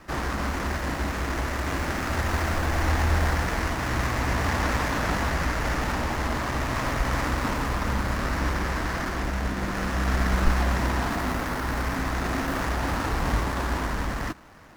city traffic day
City traffic during day.
field-recording, cars, city, street, traffic, day, bus